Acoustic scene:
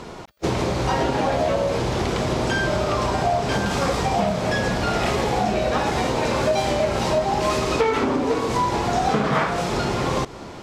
restaurant